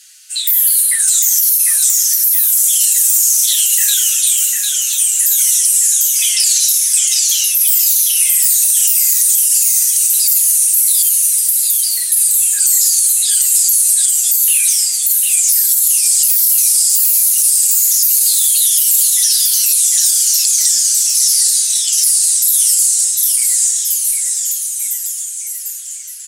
This sample is part of the "Space Drone 3" sample pack. 1minute of pure ambient space drone. Jungle atmosphere, but form outer space.